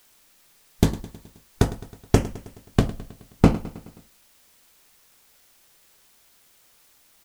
Series of Punches
A series of consecutive punches that land on their target. Recorded on MAONO AU-A04TC; created by repeatedly punching a martial arts training pad.
Attack, Battle, Original, Punch, Street